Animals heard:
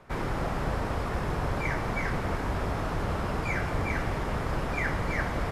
Black-chested Jay